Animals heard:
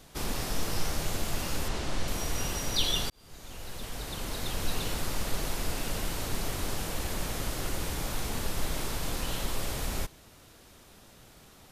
Black-throated Green Warbler, Blue-headed Vireo, Northern Parula, Ovenbird, Red-eyed Vireo